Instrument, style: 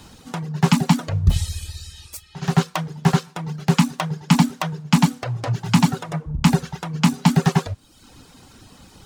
drum kit, soul